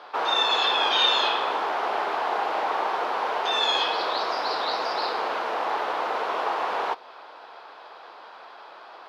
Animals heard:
Blue Jay, Common Yellowthroat